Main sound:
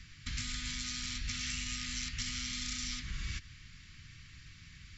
slide rail